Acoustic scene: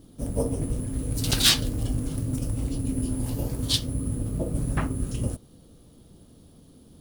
elevator